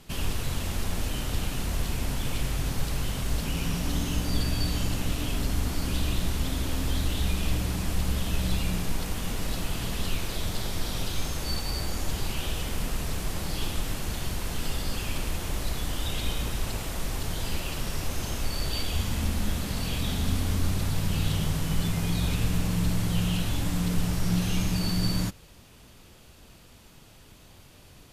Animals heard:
Black-throated Green Warbler, Ovenbird, Red-eyed Vireo